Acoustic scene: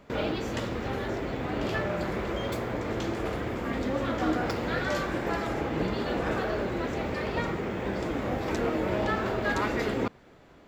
cafe